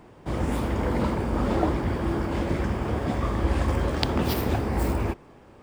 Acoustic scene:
residential area